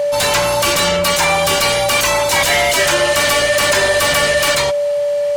Virtual Koto, Shamisen and Shakuhachi VST by ShamiKoto (Festa In Autumn, Folk Okinawa)
Audio Sample: 'Festa In Autumn' (Folk Okinawa) testing Virtual Koto, Shamisen and Shakuhachi VST presets with ShamiKoto and DAL Flute